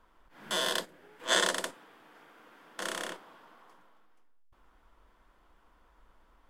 creak window short
The window at my work creaks real bad. Try downpitching this sound a lot, that's more fun. Recorded with Zoom H4n
creak, close, shorter, window